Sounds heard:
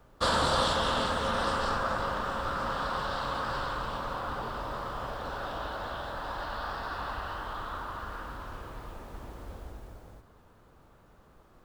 car passing by, car, motor vehicle (road), vehicle